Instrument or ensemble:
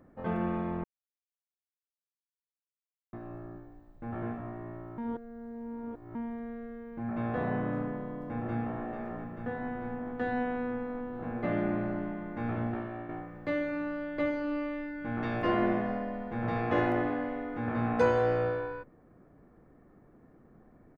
solo piano